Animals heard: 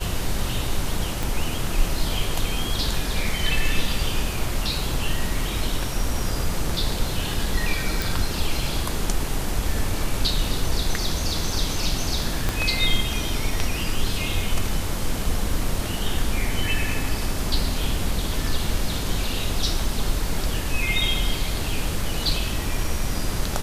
Black-throated Green Warbler, Eastern Wood pewee, Ovenbird, Red-eyed Vireo, Rose-breasted Grosbeak, Scarlet Tanager, Wood Thrush